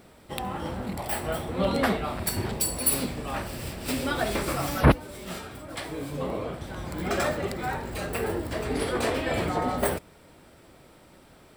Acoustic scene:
restaurant